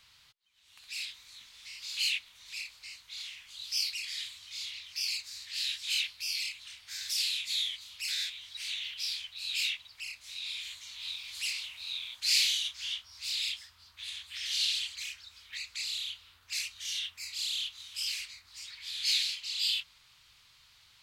Kottarainen, parvi ääntelee / Starling, flock chirping in a tree, distant traffic (Sturnus vulgaris)
Parvi kottaraisia ääntelee, visertää puussa. Taustalla vaimeaa liikennettä. (Sturnus vulgaris).
Paikka/Place: Suomi / Finland / Vihti, Ojakkala
Aika/Date: 23.06.1999
Kottarainen, Linnut, Yle, Suomi, Finnish-Broadcasting-Company, Yleisradio, Lintu, Starling, Tehosteet, Birds, Field-Recording, Viserrys, Soundfx, Finland, Bird, Chirp